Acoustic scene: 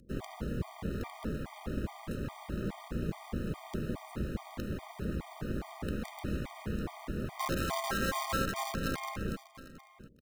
subway